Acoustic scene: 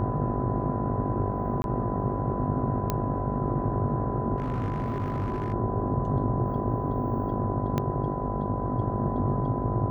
car